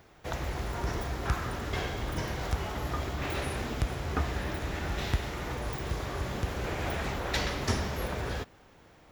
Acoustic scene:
subway station